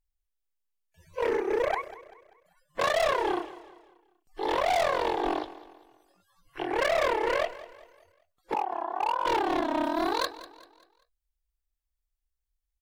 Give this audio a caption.
volpiline calls
these are the types of sounds that volpilines, a creature I made up, make
calls, creature, volpiline